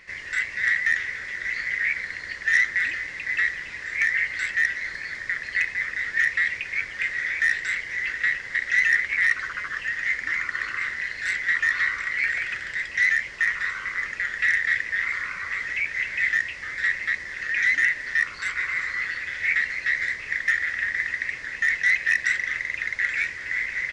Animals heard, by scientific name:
Boana bischoffi, Boana leptolineata, Boana prasina, Leptodactylus latrans, Sphaenorhynchus surdus